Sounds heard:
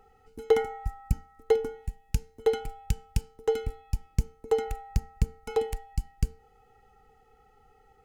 dishes and pots and pans, domestic sounds and home sounds